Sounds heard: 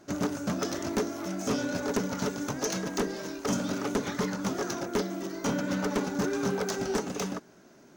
human voice